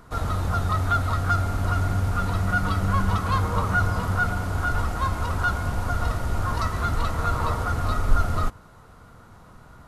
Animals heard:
Canada Goose